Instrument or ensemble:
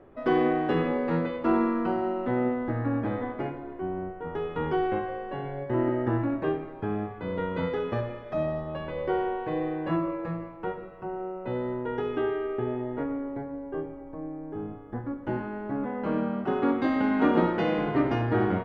solo piano